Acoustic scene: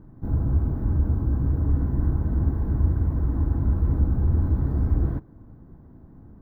car